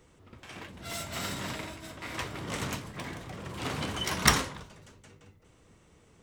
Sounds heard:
slam, door, domestic sounds and home sounds